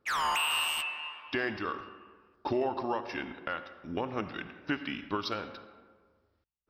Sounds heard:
alarm